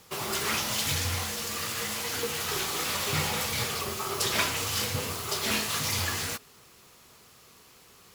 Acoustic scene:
restroom